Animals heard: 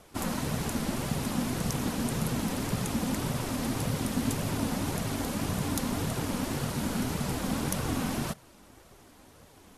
Downy Woodpecker